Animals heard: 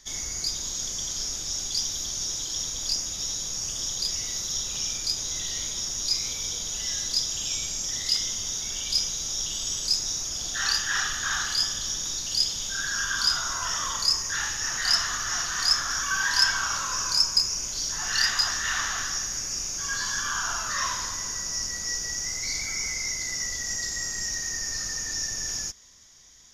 Black-faced Antthrush, Hauxwell's Thrush, Mealy Parrot, Rufous-fronted Antthrush, unidentified bird